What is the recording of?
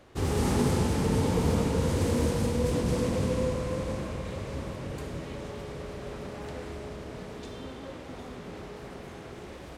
Medellin Metro Walla Calm AmbiX
Walla from a Medellin's metro station in a calm day AmbiX. Recorded with Zoom H3-VR.